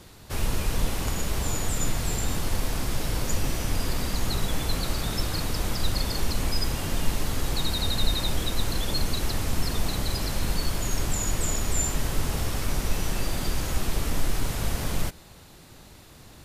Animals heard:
Black-throated Green Warbler, Golden-crowned Kinglet, Swainson's Thrush, Winter Wren